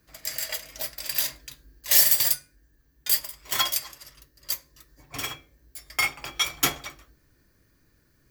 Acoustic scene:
kitchen